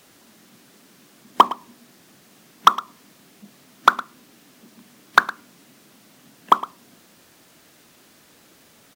Popping noises of varying volume.